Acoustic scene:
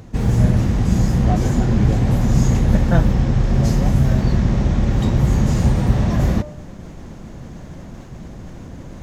subway